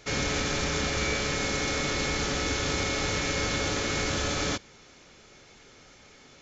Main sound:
pump